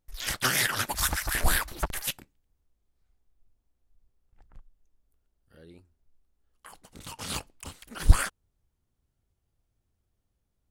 Exaggerated messy sloppy eating sound. Recorded with H4 on board microphone.
human, silly, voice